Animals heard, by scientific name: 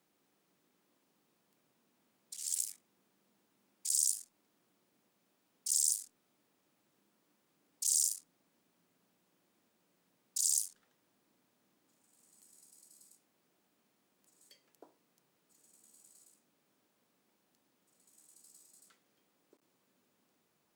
Chorthippus brunneus